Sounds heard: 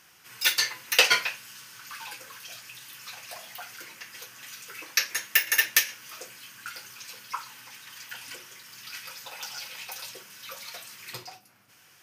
cutlery dishes, running water